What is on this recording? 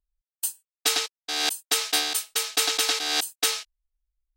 techno percusion loop
glitch, loop, percusion, snare, techno